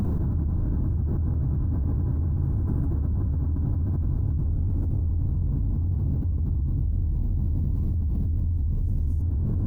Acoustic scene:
car